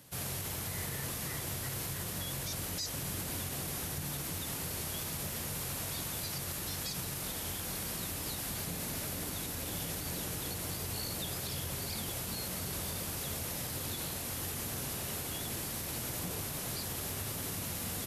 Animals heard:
Eurasian Skylark, Hawaii Amakihi